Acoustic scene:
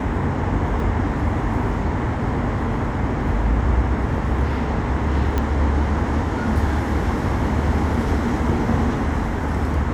residential area